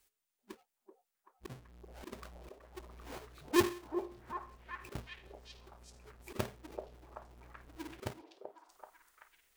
Sounds of drinking, or swallowing.
use this for any of your drinking or swallowing sound needs.
gulp, drink, swallow